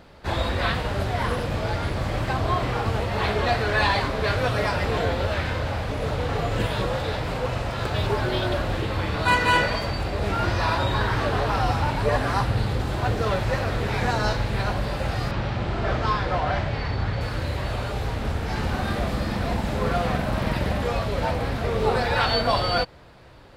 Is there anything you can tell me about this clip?
SEA 16 Vietnam, Hanoi, Street atmo at Steet restaurant (binaural)
Street ambience in the old quarter of Hanoi / Vietnam in the evening. Dense atmosphere, busy, many people talking (asian languages), traffic passing by, honking.
Binaural recording.
Date / Time: 2017, Jan. 23 / 21h27m
binaural, asia, people, field-recording, traffic, street-ambience, city, hanoi, ambience, vietnam